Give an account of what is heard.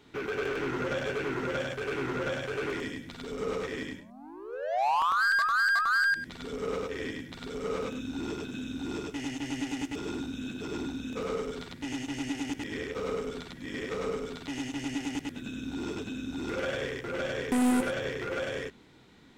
Part of robotic music on a nameless bar on a nameless place. Not even Skywalker puts his feet there. Different music, not amusing for humans, but robots seem to have taste for this noise.
robots, songs, androids, music